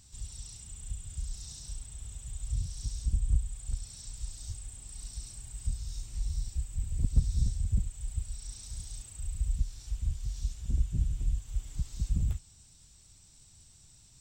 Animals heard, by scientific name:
Neotibicen robinsonianus